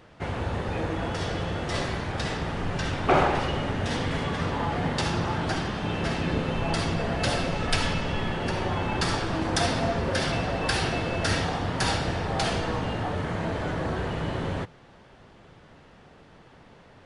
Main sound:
horn honk